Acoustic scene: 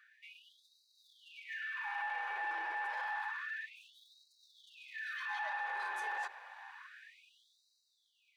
subway